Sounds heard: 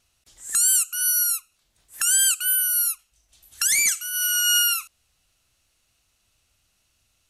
squeak